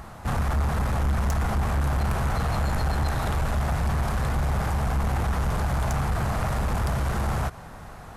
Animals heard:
Song Sparrow